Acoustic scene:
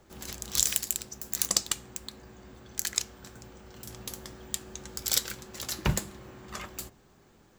kitchen